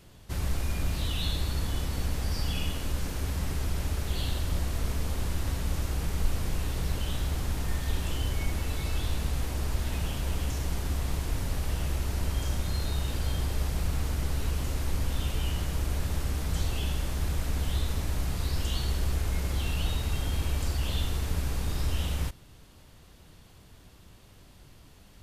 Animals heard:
Hermit Thrush, Red-eyed Vireo